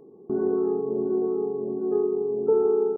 dist piano fragment 3
My Casio synth piano with distortion and echo applied. An excerpt from a longer recording.
delay, distortion, fragment, piano